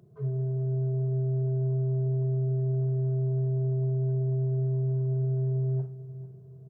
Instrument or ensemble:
renaissance organ